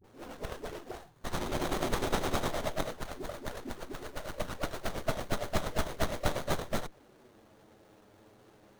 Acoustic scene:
restroom